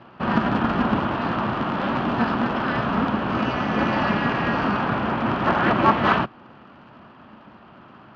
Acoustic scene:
residential area